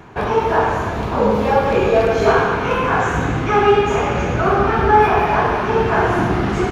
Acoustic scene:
subway station